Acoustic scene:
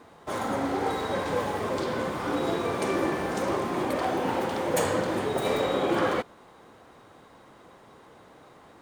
subway station